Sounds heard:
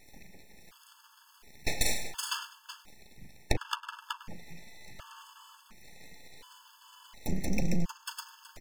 cutlery dishes, keyboard typing